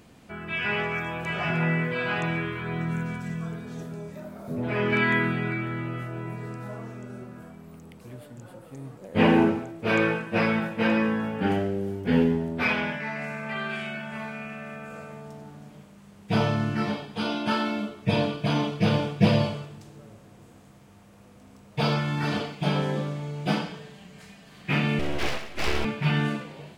Electric Guitar Test inside Music Shop
Guitarist plays some test music sounds with Electric Guitar in the Hall of Music Shop
rehearsal, live-music, live-sound, probe, guitarist, music-hall, chords, live-guitar-sound, test, music-sounds, electric-guitar, testing, music-shop, music-stock